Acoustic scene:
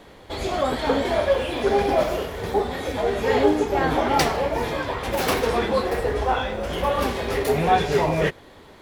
crowded indoor